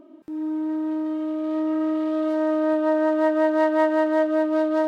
Studio recording Single flute note with vibrato recorded with Neumann KM 140